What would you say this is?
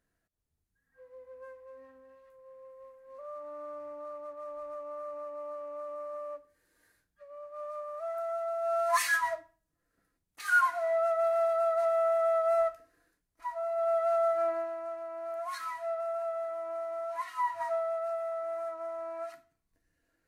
Kaval Play 09
Recording of an improvised play with Macedonian Kaval